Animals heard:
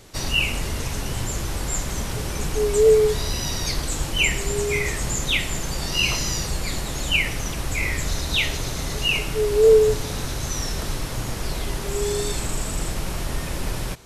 Streaked Saltator, White-tipped Dove